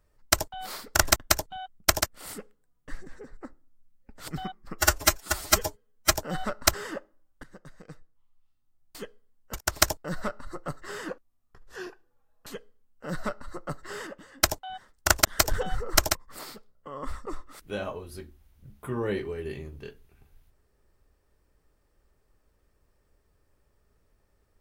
ATM-cry
someone's bank account is empty...
ATM, clicks, cry